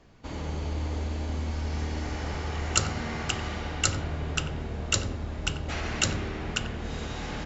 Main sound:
valve